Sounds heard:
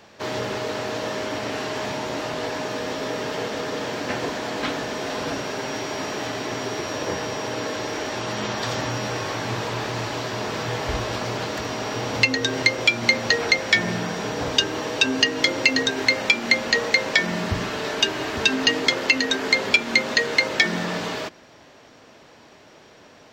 phone ringing, vacuum cleaner